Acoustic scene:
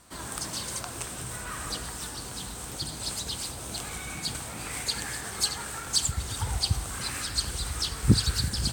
park